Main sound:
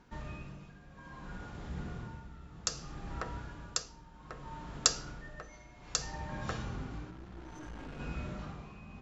valve